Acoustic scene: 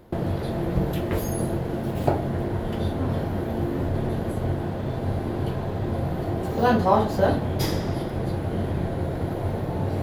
elevator